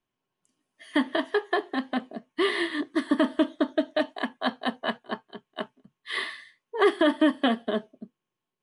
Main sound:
laughter